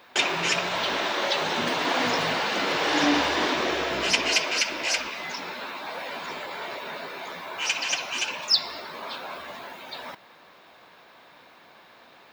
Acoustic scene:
park